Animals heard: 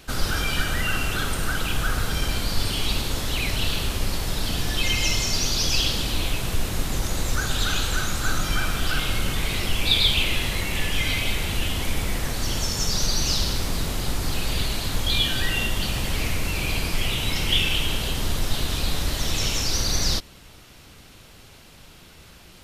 American Crow, Black-and-white Warbler, Blue Jay, Chestnut-sided Warbler, Eastern Wood pewee, Red-eyed Vireo, Wood Thrush